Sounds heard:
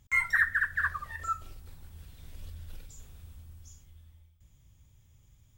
bird, wild animals, animal